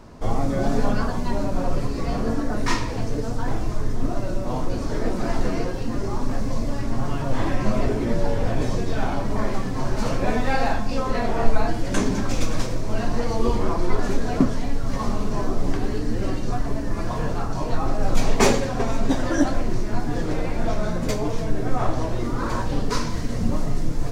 Mono recording of a Tim Horton's coffeeshop in Toronto.
crowd, ambiance, cafe, coffeeshop, murmur, field-recording, conversation